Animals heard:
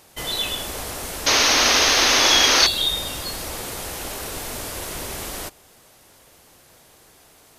Hermit Thrush